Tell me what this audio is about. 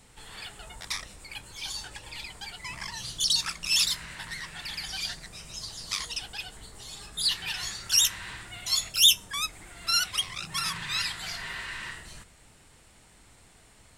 Lorikeet Parrot Calls, Ensemble, A
Raw audio from within the 'Lorikeet' enclosure at Jacksonville Zoo in Florida. You can also hear deep squawks from another enclosure in the distance.
An example of how you might credit is by putting this in the description/credits:
The sound was recorded using a "H1 Zoom recorder" on 22nd August 2017.
bird, parrot, zoo, group, birds, lorikeet, ensemble, calls, calling, call